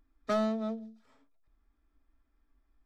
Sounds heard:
wind instrument and woodwind instrument, musical instrument, music